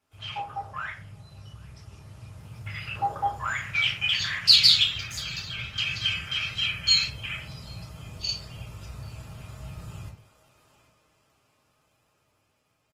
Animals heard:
Slate-colored Boubou